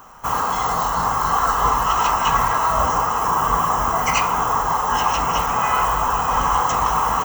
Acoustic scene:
park